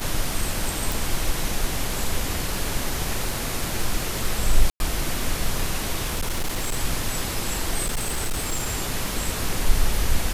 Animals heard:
Golden-crowned Kinglet, Red-breasted Nuthatch